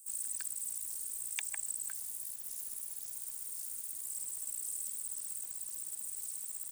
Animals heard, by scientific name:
Tettigonia viridissima